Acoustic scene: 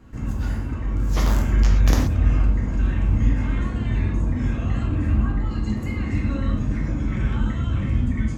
car